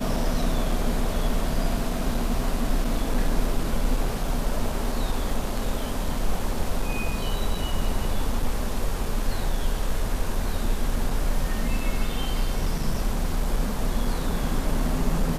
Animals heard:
Hermit Thrush, Northern Parula, Red-winged Blackbird